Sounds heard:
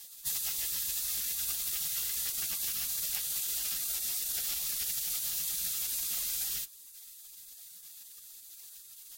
coffee machine